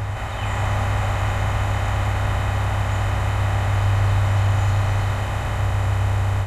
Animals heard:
Northern Cardinal